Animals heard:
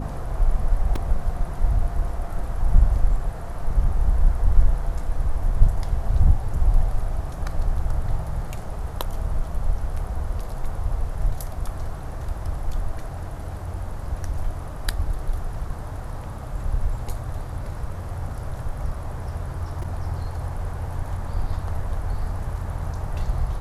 Eastern Phoebe